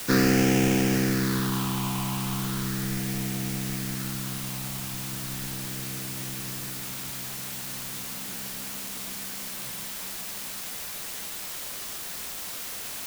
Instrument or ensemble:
harpsichord